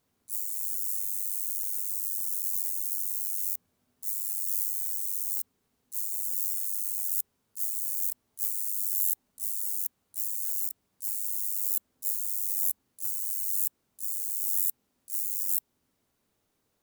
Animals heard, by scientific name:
Roeseliana roeselii